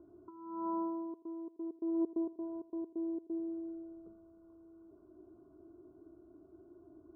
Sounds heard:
guitar, plucked string instrument, musical instrument, music